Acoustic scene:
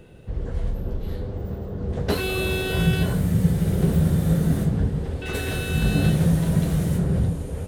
bus